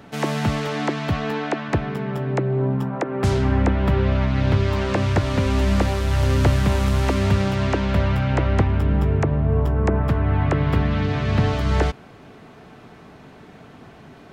Space blueberry picking music - helps you to find the berries on distant planets
soundtrack, ambient, music, synth, electronic